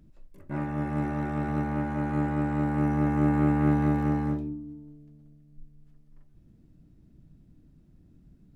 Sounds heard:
bowed string instrument, musical instrument, music